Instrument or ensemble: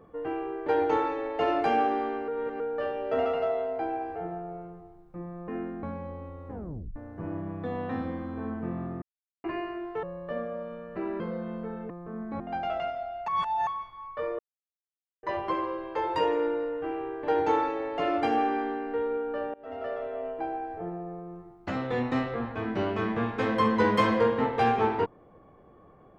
solo piano